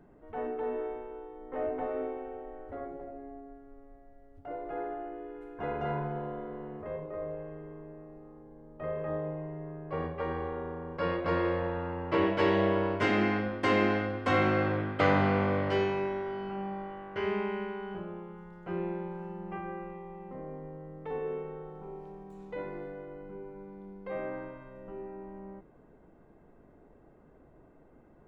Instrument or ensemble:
solo piano